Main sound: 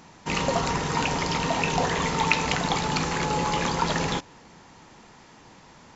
pump